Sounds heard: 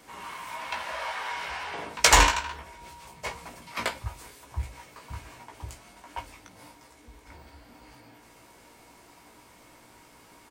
door open close, footsteps